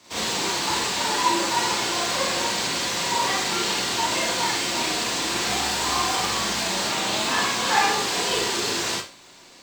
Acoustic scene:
park